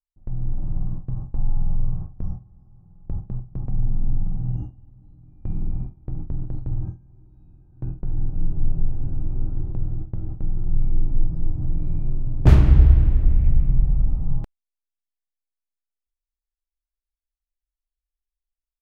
space bang Session Mixdown 1
white noise and then a simple bang at thee end.
i got sound file off here but can't remember by who, sorry
enjoy
p.s
it's a bit long so just skip most of it.
media, space, galaxy